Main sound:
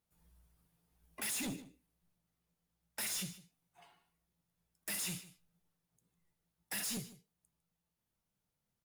sneeze